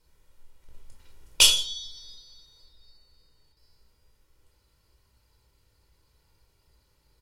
Two swords clashing, use for whatever you would like.